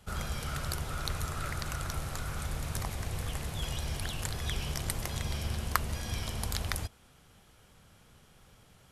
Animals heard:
American Crow, Blue Jay, Scarlet Tanager